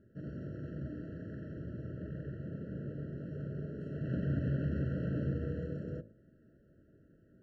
asphalt shredder working
Big shredder eating the asphalt an old road.
roadworks, street, field-recording, noise